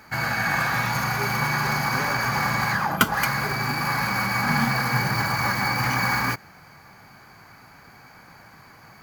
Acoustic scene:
cafe